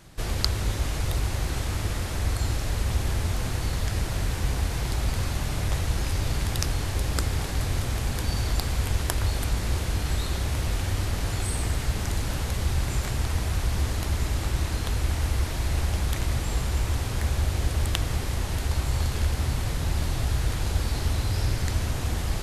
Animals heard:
unidentified bird